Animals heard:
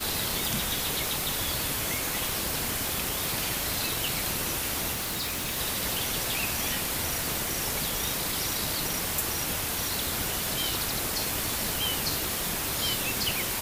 Red-fronted Barbet